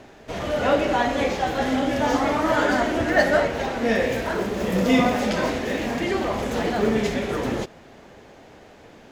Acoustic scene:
crowded indoor